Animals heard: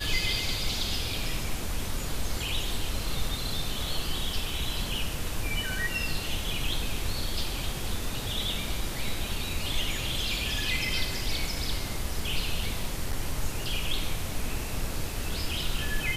Blackburnian Warbler, Eastern Wood pewee, Ovenbird, Red-eyed Vireo, Rose-breasted Grosbeak, Veery, Wood Thrush